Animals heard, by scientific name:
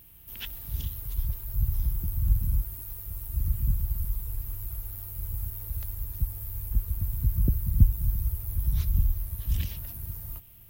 Roeseliana roeselii